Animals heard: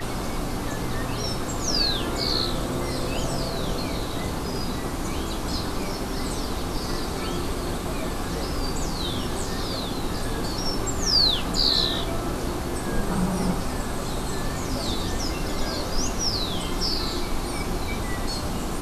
Rufous-collared Sparrow